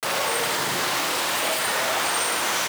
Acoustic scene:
subway station